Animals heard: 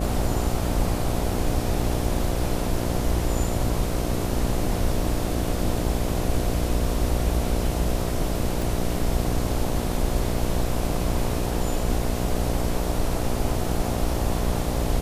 Brown Creeper